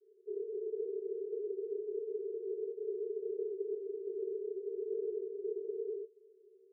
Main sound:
fan